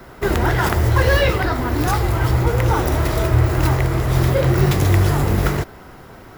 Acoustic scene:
residential area